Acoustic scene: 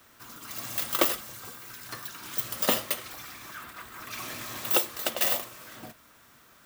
kitchen